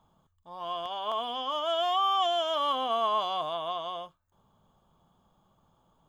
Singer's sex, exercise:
male, scales